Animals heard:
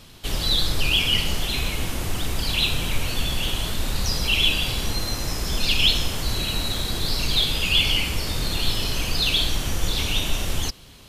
Ovenbird, Red-eyed Vireo, Winter Wren